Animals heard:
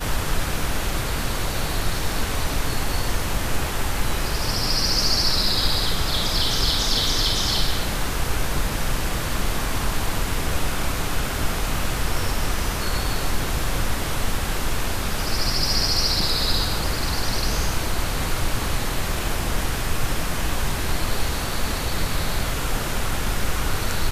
Black-throated Green Warbler, Dark-eyed Junco, Ovenbird, Pine Warbler